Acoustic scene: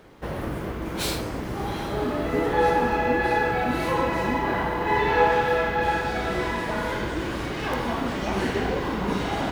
subway station